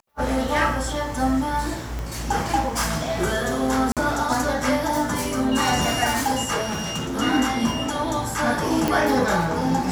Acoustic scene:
cafe